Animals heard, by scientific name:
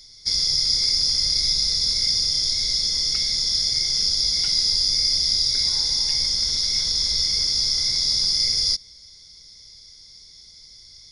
Boana albopunctata